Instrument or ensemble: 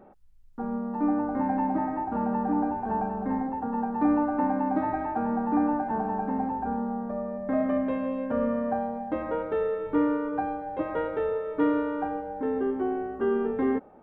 solo piano